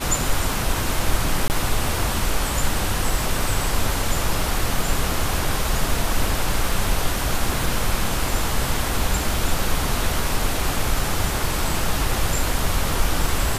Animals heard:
Golden-crowned Kinglet